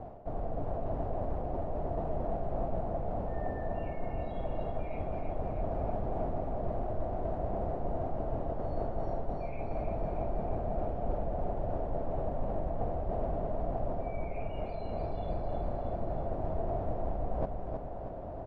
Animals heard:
Hermit Thrush, Veery